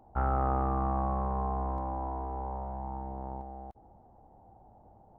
Sample00 (Acid303 1-3-5-6)
A acid one-shot sound sample created by remixing the sounds of
303, synth, one-shot, tb, acid